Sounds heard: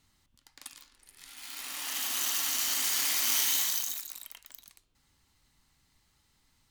rattle